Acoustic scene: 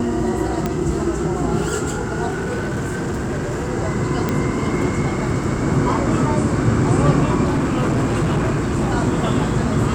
subway